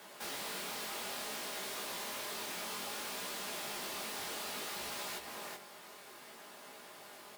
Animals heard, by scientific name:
Antaxius hispanicus